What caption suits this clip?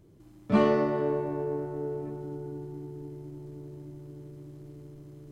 used TAB: 2320xx(eBGDAE)